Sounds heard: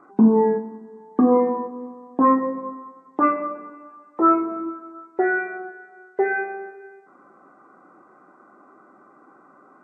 percussion, musical instrument, music